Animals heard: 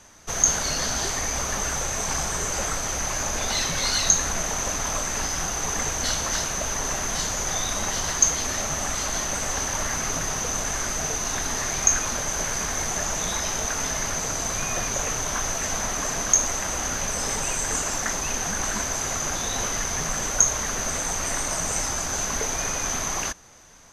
Crimson-fronted Parakeet, Dusky-capped Flycatcher, Orange-billed Nightingale-Thrush